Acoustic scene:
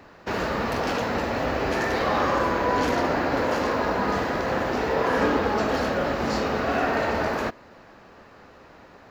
crowded indoor